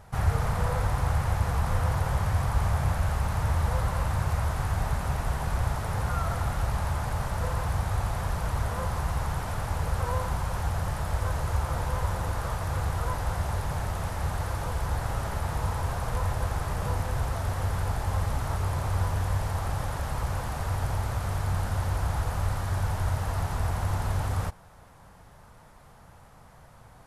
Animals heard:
Canada Goose